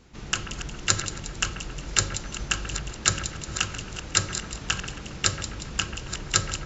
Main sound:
valve